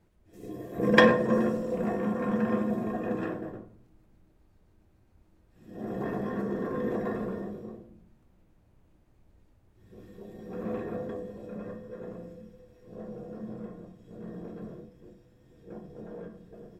Moving chair
Recorded with a zoom H6. Dragging a chair across the room on a hard floor.